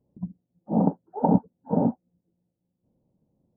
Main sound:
sniff